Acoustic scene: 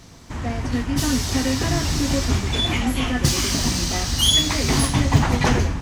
bus